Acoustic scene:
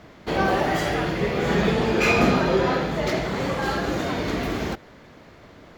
crowded indoor